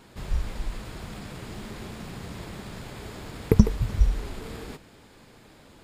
Droplets underwater
Droplets falling on a water surface, recorded with a GoPro Hero dipped underwater in a washtub, some background noise but I hope some find it useful.
tap, bathroom, droplet, drop, scary, drip, wet, kitchen, underwater, sink, water, plop